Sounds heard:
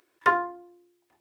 bowed string instrument, musical instrument, music